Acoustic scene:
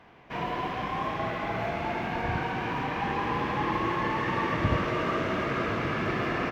subway station